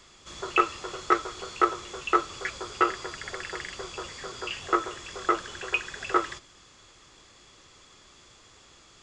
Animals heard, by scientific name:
Boana bischoffi, Boana faber, Elachistocleis bicolor, Sphaenorhynchus surdus